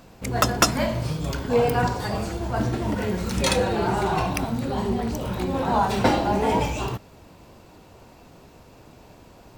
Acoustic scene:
restaurant